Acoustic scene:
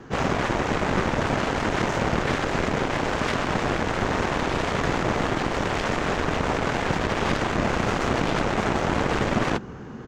subway